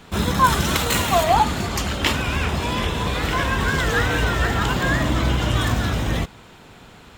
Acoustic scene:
park